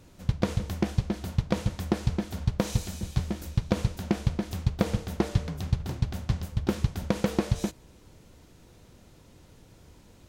rock groove 110 bpm
Rock groove with toms 110 bpm
loop, drum, rock, rhythm, rhythmic, acoustic-drums, 110-bpm, beat, drum-loop